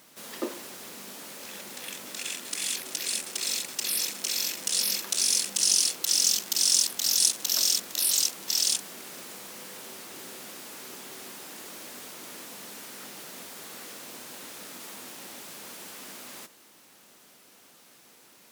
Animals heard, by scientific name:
Chorthippus mollis